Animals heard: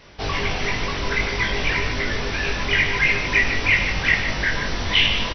Yellow-whiskered Greenbul